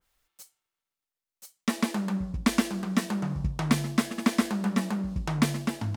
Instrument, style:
drum kit, rock